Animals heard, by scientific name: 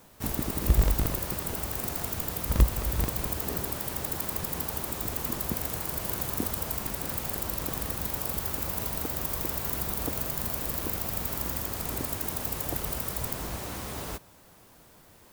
Stenobothrus rubicundulus